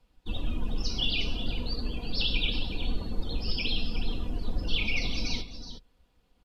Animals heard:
Eastern Wood pewee, Ovenbird, Red-eyed Vireo